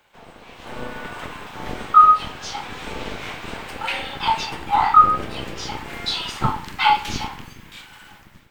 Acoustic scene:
elevator